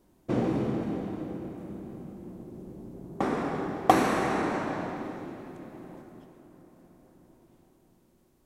Big Sheet deep clack clack
All the sounds in this pack are the results of me playing with a big 8'x4' sheet of galvanised tin. I brushed, stroked, tapped hit, wobbled and moved the sheet about. These are some of the sounds I managed to create
hard, unprocessed, metal, metalic, experimental